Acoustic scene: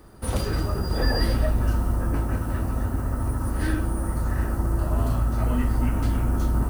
bus